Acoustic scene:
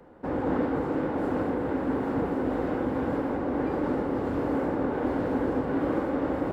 subway